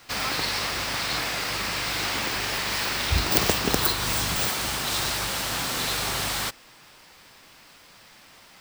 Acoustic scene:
park